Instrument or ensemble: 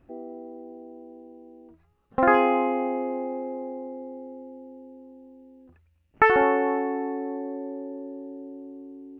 electric guitar